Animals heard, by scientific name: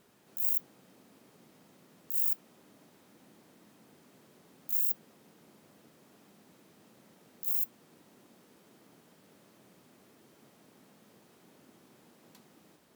Pseudosubria bispinosa